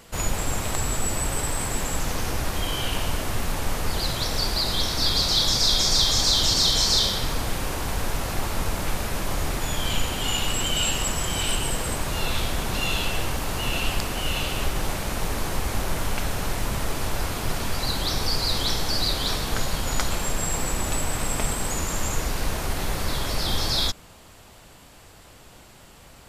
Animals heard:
Blue Jay, Common Yellowthroat, Golden-crowned Kinglet, Ovenbird